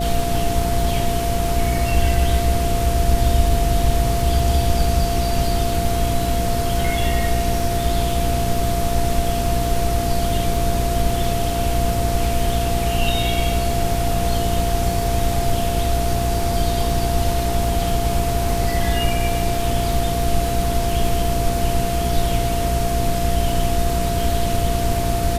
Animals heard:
Red-eyed Vireo, Wood Thrush, Yellow-rumped Warbler